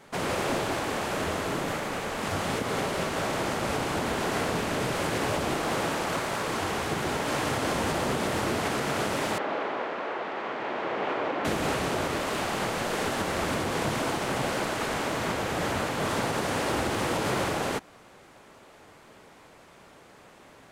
TRACK02 SHORE LOOP 01 2-52
This was recorded with two Behringer measurement mics. Located about 30 meters from the surf.